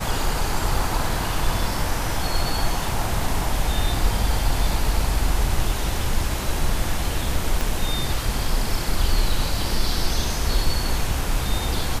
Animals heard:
Black-capped Chickadee, Black-throated Blue Warbler, Black-throated Green Warbler, Blackburnian Warbler, Ovenbird, Pine Warbler